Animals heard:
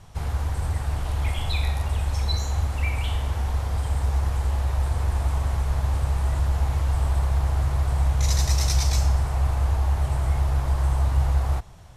Gray Catbird